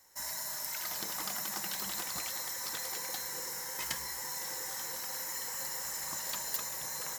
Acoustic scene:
restroom